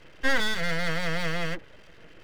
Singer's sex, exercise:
male, arpeggios